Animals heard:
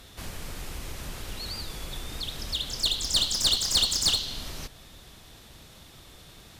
Black-throated Blue Warbler, Eastern Wood pewee, Ovenbird